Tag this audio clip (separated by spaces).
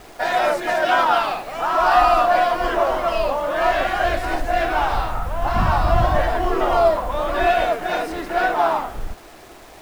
manifestaci demonstration protest PAH